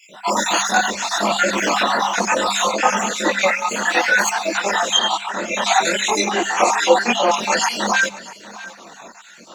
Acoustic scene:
crowded indoor